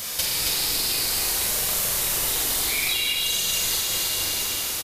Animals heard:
Pine Warbler, White-breasted Nuthatch, Wood Thrush